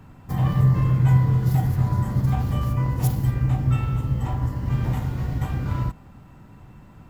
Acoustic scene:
elevator